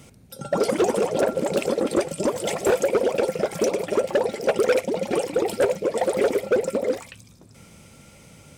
blowing bubbles in a bottle